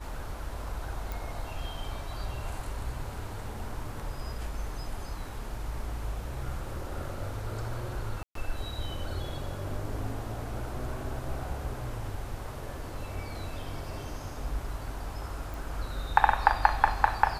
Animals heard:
American Crow, Black-throated Blue Warbler, Hermit Thrush, Pine Warbler, Winter Wren, Yellow-bellied Sapsucker